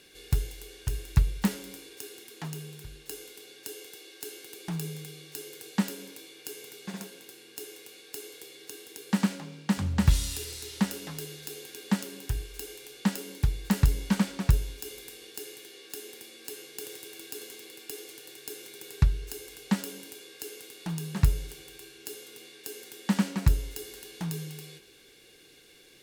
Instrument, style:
drum kit, jazz